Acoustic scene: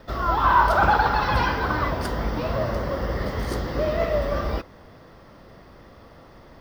residential area